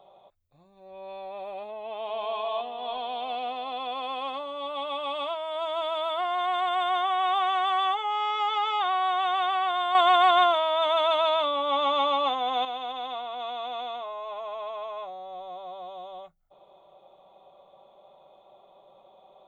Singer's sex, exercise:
male, scales